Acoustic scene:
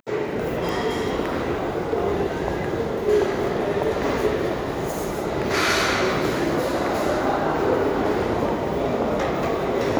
restaurant